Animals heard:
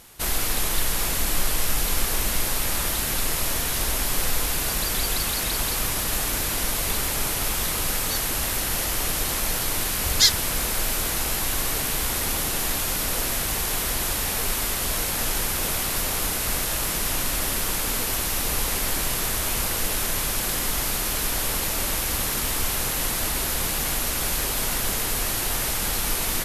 Hawaii Amakihi